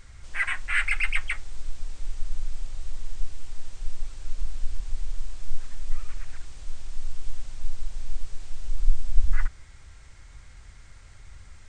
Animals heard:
Band-rumped Storm-Petrel